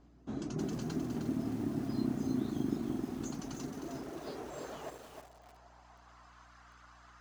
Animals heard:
Orange-billed Nightingale-Thrush